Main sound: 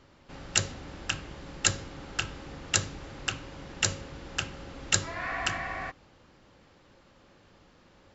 valve